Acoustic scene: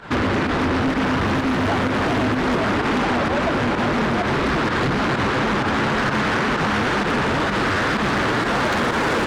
street